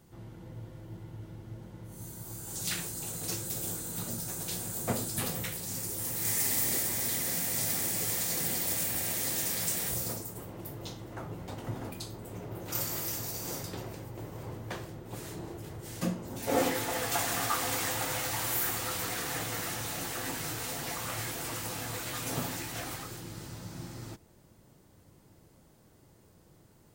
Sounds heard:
running water, toilet flushing